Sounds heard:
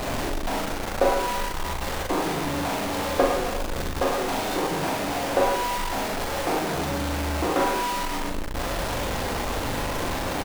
snare drum, drum, percussion, musical instrument, music